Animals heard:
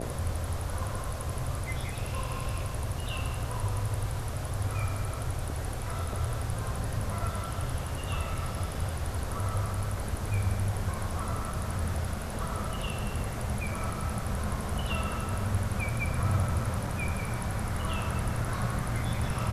Baltimore Oriole, Canada Goose